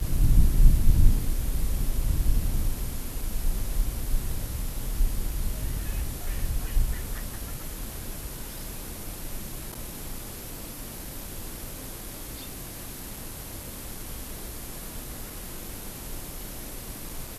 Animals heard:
Hawaii Amakihi, House Finch